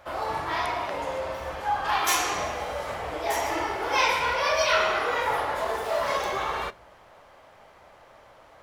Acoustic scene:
crowded indoor